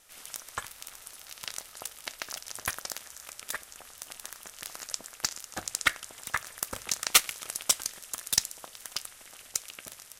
Frying an egg. Recorded using a Rode NT4 into a Sony PCM D50.